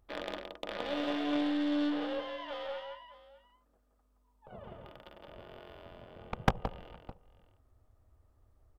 Recording of a very annoying squeaking kitchen door, using a home-made contact mic stuck to the door with heavy duty sticky-tape.Sorry, there is a bit of background noise on the recording coming from the TV in the next room. Should still be usable, though.afterwards I oiled the hinges on the door as it was driving me mad :)